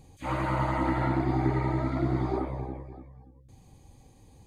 generated using a speech synthesis program-- layering several vowel sounds and adding a low base noise in the same key. applied mid and low-EQ boost, reverb and heavy phaser.
voice, droning, ambient, robot, choir, chorus, drone, sci-fi